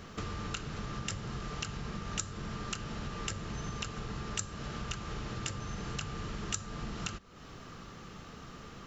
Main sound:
valve